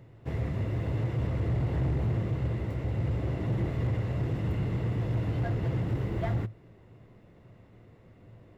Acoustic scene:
subway